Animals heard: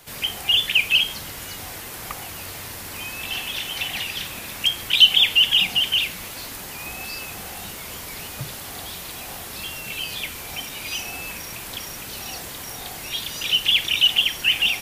Common Bulbul